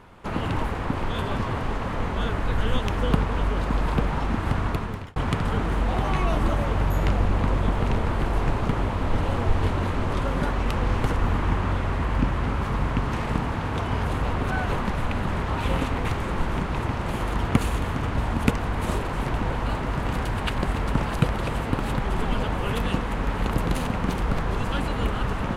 Playing basket and talking in Korean. Intense traffic in the background. Bicycle.
20120616
field-recording, seoul